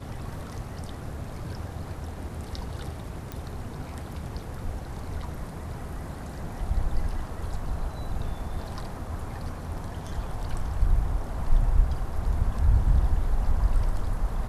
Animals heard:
Black-capped Chickadee, White-breasted Nuthatch